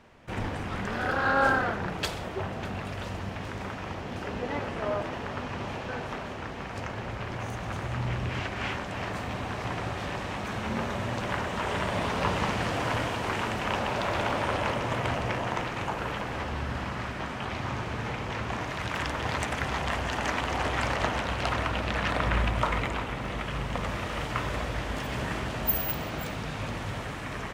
I recorded a parking lot during the holiday timeframe. Cars passing, traffic, crowds, etc.